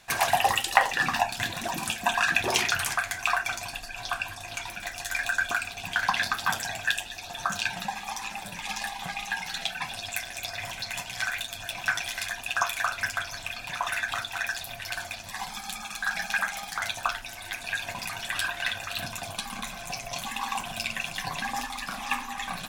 Water gurgling in the bath overflow hole. Full version.